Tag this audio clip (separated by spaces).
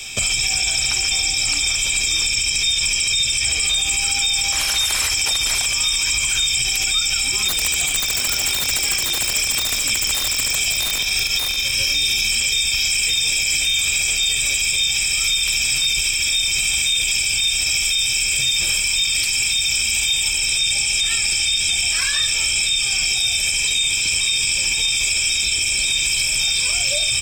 Uganda birds crickets field night